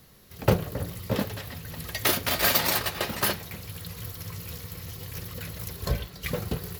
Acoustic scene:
kitchen